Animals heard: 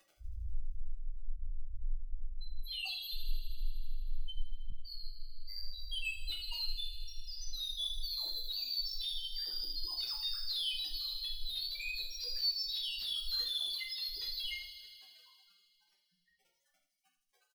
Eurasian Skylark